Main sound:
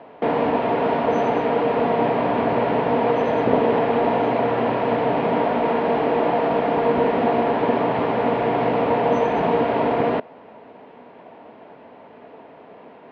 fan